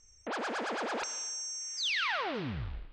Laser02rev
Retro laser sound. Made on an Alesis Micron.
synthesizer, alesis, micron, laser, sci-fi, zap